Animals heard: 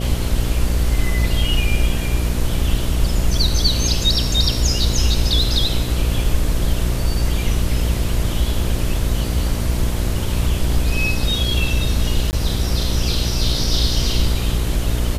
Hermit Thrush, Indigo Bunting, Mourning Warbler, Ovenbird, Red-eyed Vireo